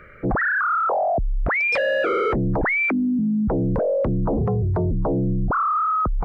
Blonk Seq
A Fast Sequence on a doepfer modular
FM -> VCA -> Waveshaping -> lopass gate
Spring Reverb
synthesis, Synthetic, Synth, doepfer, Modular, Bell, FM, noodle, Noise, Synthetizer, west-coast-synthesis, sequence